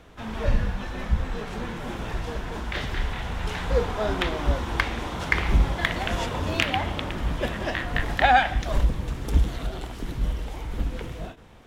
A minidisc recording of people playing boules. You can hear voices and the sound of the balls being kicked together. I recorded this in Collobrieres, France.
ambience, field-recording, france, game, noise, voice